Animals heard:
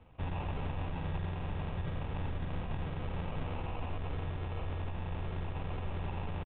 Hermit Thrush, Ovenbird, Scarlet Tanager